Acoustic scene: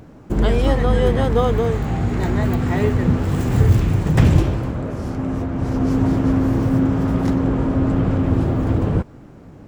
bus